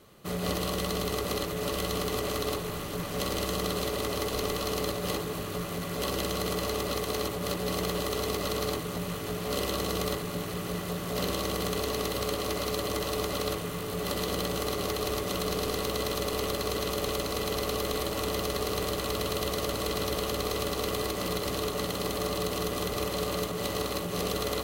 broken pc cooler 4x
My broken cooler (not longer in use!)
broken, cooler, damage, pc